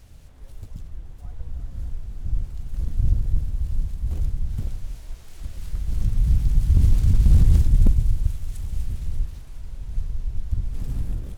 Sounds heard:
wind